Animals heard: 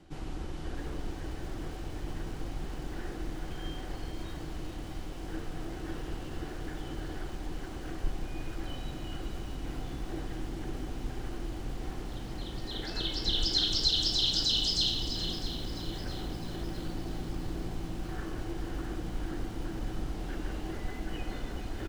Hermit Thrush, Ovenbird, Red-winged Blackbird